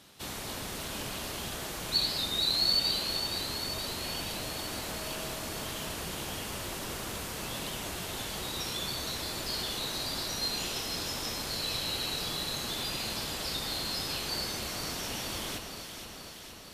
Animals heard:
Eastern Wood pewee, Red-eyed Vireo, Winter Wren